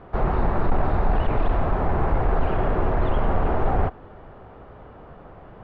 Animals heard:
Ovenbird, Red-eyed Vireo